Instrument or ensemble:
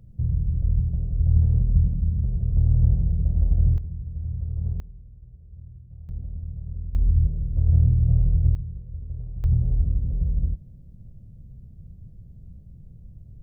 bass drum